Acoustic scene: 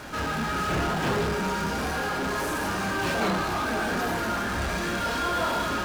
cafe